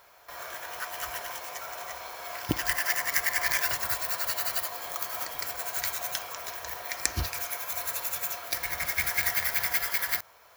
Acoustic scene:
restroom